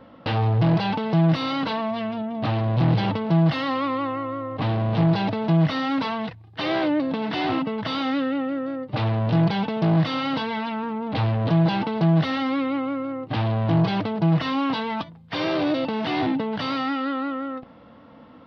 Blues Tele A@110 BPM
Blues riff played on Telecaster in the key of A at 110 bpm. First half is softer, second half is a bit harder. Can be looped.
110bpm, guitar, riff, blues, telecaster